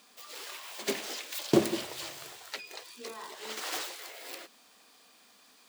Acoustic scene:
elevator